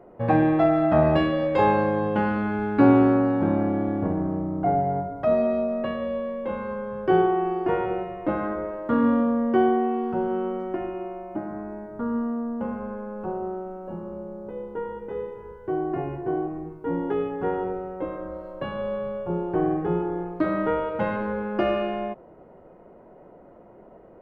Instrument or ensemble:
solo piano